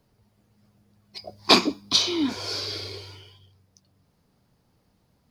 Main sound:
sneeze